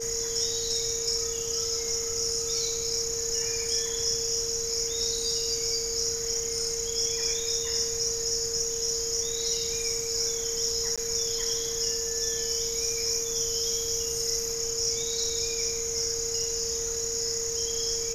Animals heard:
Cinereous Tinamou, Little Tinamou, Long-winged Antwren, Piratic Flycatcher, Spot-winged Antshrike, Undulated Tinamou, unidentified bird